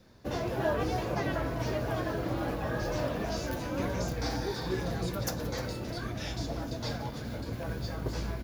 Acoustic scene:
crowded indoor